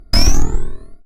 STAB 012 mastered 16 bit
An electronic percussive stab. Another industrial sound which makes me
thing about a spring, this time with a pitch bend on it. Created with
Metaphysical Function from Native Instruments. Further edited using Cubase SX and mastered using Wavelab.